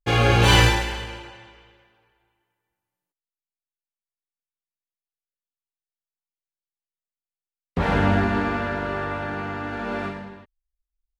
Music Pieces
Some loop-able and transition sound pieces made by me using sound bites from Jason Levin. Some are Loop-able and some are stand alone, If you make anything please share it, I'd love to see it :)